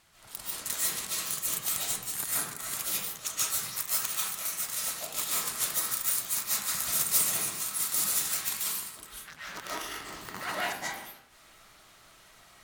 Purse - rummaging for change and zipping up.
change, close, coins, drop, jingle, open, purse, rummage, rustle, shake, zip, zipper